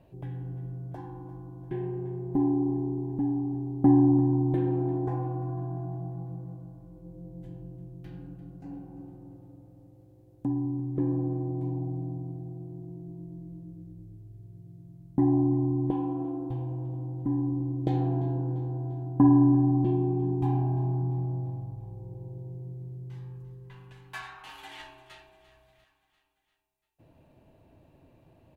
Samples gongs0
3 gongs rexorded by themselves. Then I layered the lines....
himalayan, gongs, 3, resonance, indonesian, vibration